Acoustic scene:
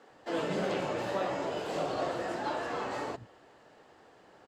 restaurant